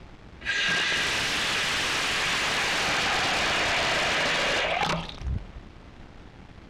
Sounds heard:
sink (filling or washing), domestic sounds and home sounds